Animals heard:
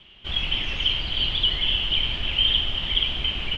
American Robin, Hermit Warbler